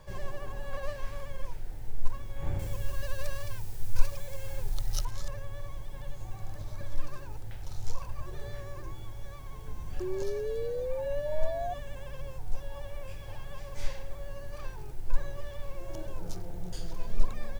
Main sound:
mosquito